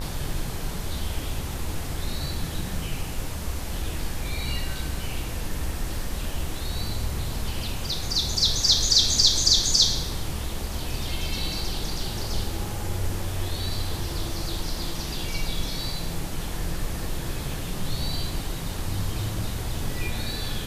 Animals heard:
Hermit Thrush, Ovenbird, Red-eyed Vireo, Wood Thrush